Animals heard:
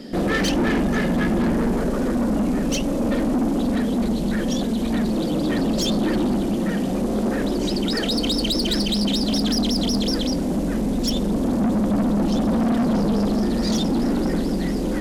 Erckel's Francolin, Hawaii Amakihi, House Finch